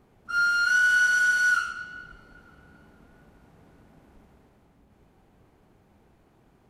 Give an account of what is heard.
This is the typical Swiss train whistle.